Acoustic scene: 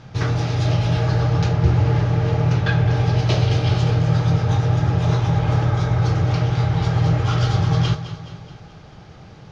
restroom